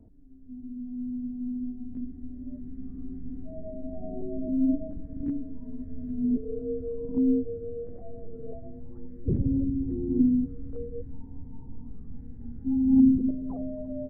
ERH p1.2o2bb12 14 alien sounds lostlaboratory-rwrk
remix of "p1.2o2bb12_14_alien_sounds" added by ERH (see remix link above)
slow down, edits, vocode, filter, reverb, delay, and gently compression
film, sky, atmosphere, reverb, sci-fi, creepy, alien, astral, deep, score, processed, dark, illbient, pad, granular, delay, backgroung, filter, galaxy, ambient, air, fx, electro, effect, abstract, ambience, outher, remix, psychedelic, floating